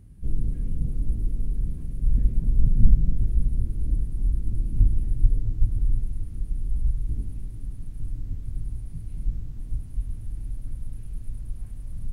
Last time it thundered at the cottage I had forgotten to bring the recording equipment, but not now. Thunder with a lot of deep bass
Mikrophones 2 OM1(line-audio)
Wind protect Röde WS8
low, nature, rumble, low-frequency, field-recording, bas, lightning, weather, thunderstorm, storm, deep-bass, thunder-storm, thunder, rain